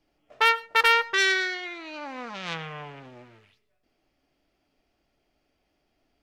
Trumpet sound recorded for a children's show. Recorded with an SM 57, using Logic Pro.
fall, bugle, funny, call, trumpet